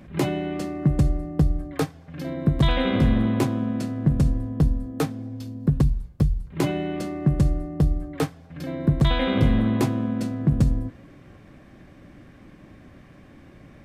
hip hop
hip-hop, old, school